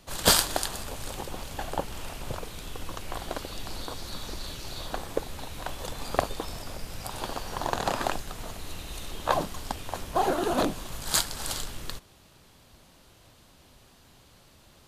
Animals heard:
Ovenbird